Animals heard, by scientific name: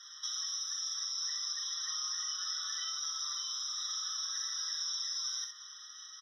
Magicicada septendecim